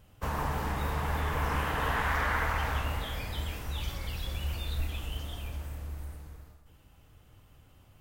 Car pass by R-L | Birds Ambience
Car passing by on a quiet road in the countryside. Some easy birds.
Birds, Car, Country, Countryside, Quiet, Road